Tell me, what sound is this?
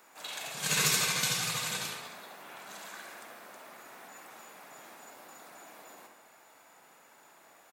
This is a female and male alligator mating pair. The "snoring" bellow that is quieter and comes first is the female. The "loud belching" bellow that is accompanied by water-shaking upward from the alligator's slightly-submerged back is the male. There are several of each, they take turns, although the male gets in the last "word." This pair lives in SW Florida at the Calusa Nature Center. Credit: Calusa Nature Center Planetarium
bellowing-alligators, ambient